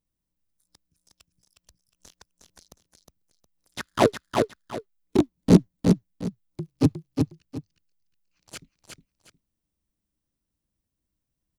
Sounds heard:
packing tape and duct tape, domestic sounds and home sounds